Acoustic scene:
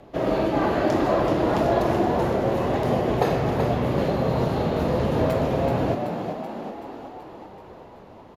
subway station